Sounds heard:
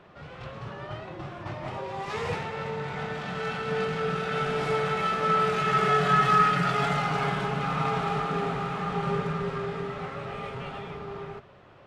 race car and auto racing, accelerating and revving and vroom, car, motor vehicle (road), vehicle, engine